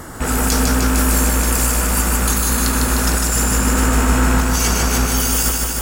opening the dishwasher and rattling some dishes for sounds for my stop-motion.